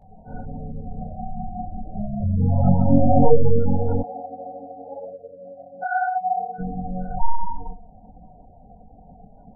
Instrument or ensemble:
solo piano